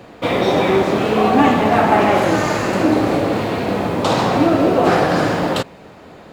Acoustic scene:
subway station